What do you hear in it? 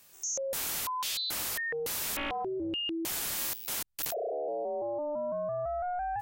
homemade waveshaper test
I made a waveshaper in the JS audio language that applies random math operations to the signal. The original signal is Liteon's (of Reaper forums) Lorenz attractor synth, which is then run through the waveshaper, then that signal controls the pitch of a soundwave. Later on I waveshape the resulting soundwave but I don't think it has the best results (DC offset city). A lot of the cooler sounds/series of pitches are made by changing the number of operations on the fly, or shuffling a new set of operations for the waveshaper to use